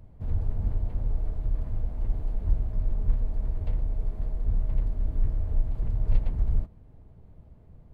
16-train-to-donetsk-everyone-asleep-lying-in-bed
At night in the night train. Lying on the bunk bed. Everyone is asleep and you can hear the rattling and creaking of various objects as the train shakes from left to right. The train was going pretty fast at this point.
field-recording, night, rattling, sleeping, train, ukraine